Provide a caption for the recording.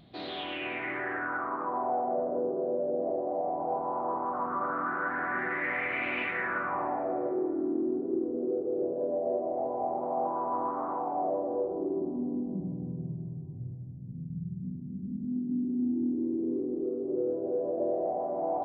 A luscious atmosphere made by adding various wet delay and reverb effects to a pad sequenced with a chord